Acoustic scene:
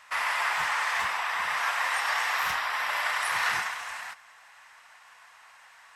street